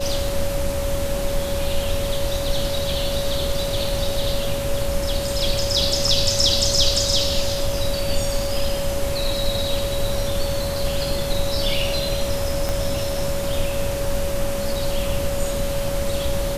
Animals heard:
Ovenbird, Red-eyed Vireo, Winter Wren